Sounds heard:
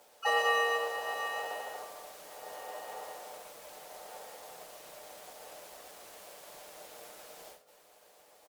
piano, keyboard (musical), musical instrument, music